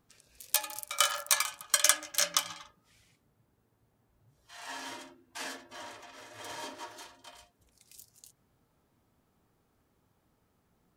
FranklinStovePebblesOnMetal RX
Various sounds from VERY old franklin wood burning stove
door, groans, clang, rusty, metal, stove, metallic, hinge, old, iron